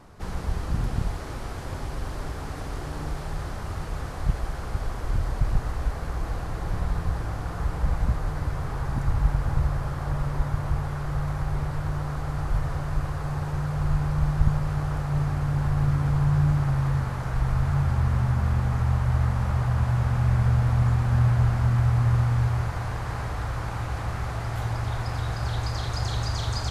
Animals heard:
Ovenbird